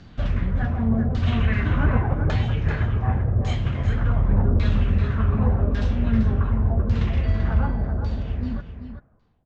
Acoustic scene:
bus